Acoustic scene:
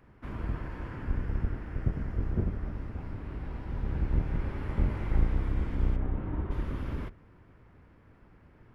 street